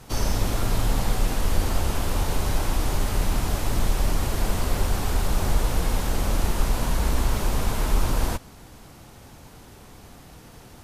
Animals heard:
Black-throated Green Warbler